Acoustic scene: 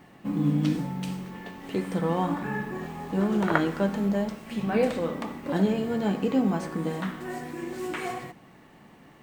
cafe